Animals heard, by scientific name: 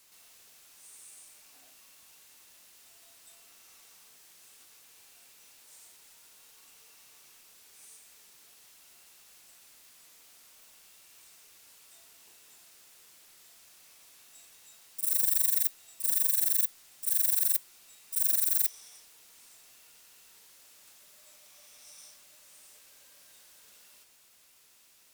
Rhacocleis lithoscirtetes